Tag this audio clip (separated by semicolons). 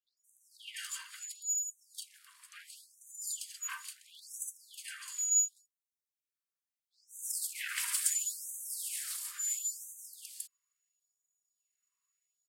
CZ; Czech; Pansk; Panska; wheelbarrow